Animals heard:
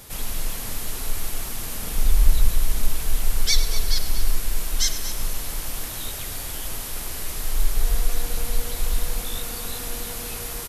Eurasian Skylark, Hawaii Amakihi